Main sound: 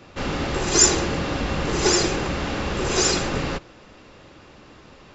slide rail